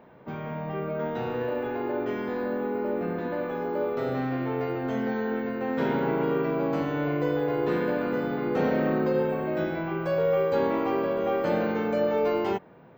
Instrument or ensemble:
solo piano